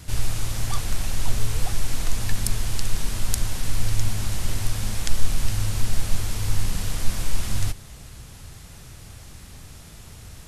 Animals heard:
Hawaiian Petrel